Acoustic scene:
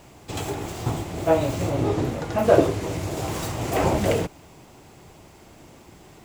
subway station